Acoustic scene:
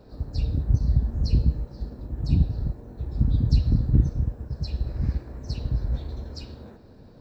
residential area